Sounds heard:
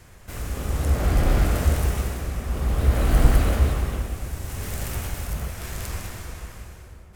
fire